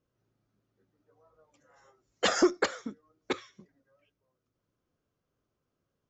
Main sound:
cough